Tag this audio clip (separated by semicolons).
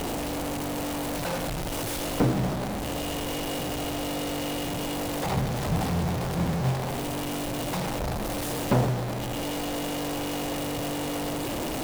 Drag; Pull